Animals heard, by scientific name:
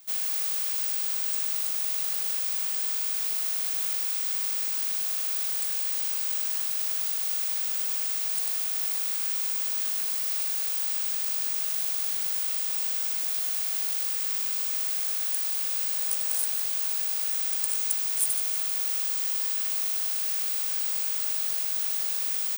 Isophya rectipennis